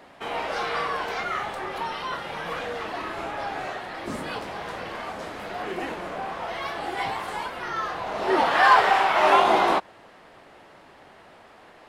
Soccer Stadium 04
Field-recording of a Dutch soccermatch.
Recorded in the Cambuur Stadium in Leeuwarden Netherlands.
crowd, football, match, public, stadium, soccer, field-recording